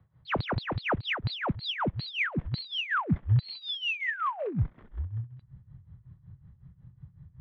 Some Flying Lotus-like FX. cheers :)